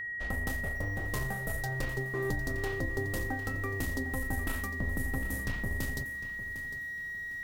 90 bpm ATTACK LOOP 3 total mixdown mastered 16 bit
This is a melodic drumloop created with the Waldorf Attack VSTi within Cubase SX.
I used the Analog kit 1 preset to create this loop, but I modified some
of the sounds. It has a melodic element in it. The key is C majeur. Tempo is 90 BPM.
Length is 16 measures and I added an additional 4 measures for the
delay tails. Mastering was done within Wavelab using TC and Elemental
Audio plugins.